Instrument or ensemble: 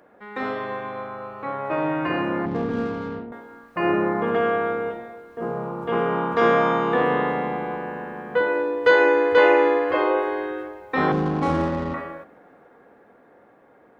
solo piano